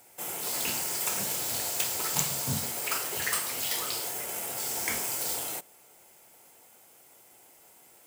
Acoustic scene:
restroom